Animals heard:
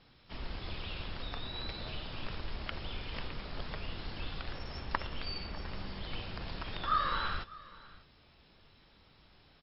American Crow, Black-throated Green Warbler, Eastern Wood pewee, Red-eyed Vireo